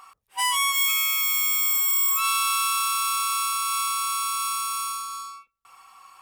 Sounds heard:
harmonica, musical instrument, music